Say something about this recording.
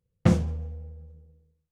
tom snr
a percussion sample from a recording session using Will Vinton's studio drum set.
percussion, studio, hit, snare